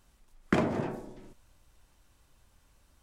painfully punching metal door
metal, punching, door, painful